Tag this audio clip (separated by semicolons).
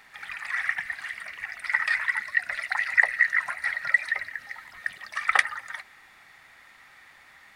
venice; Hydrophone; gondola